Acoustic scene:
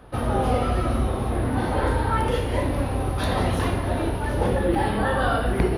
cafe